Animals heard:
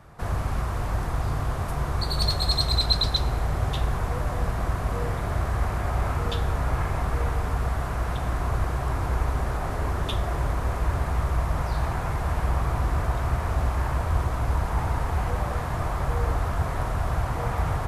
Red-winged Blackbird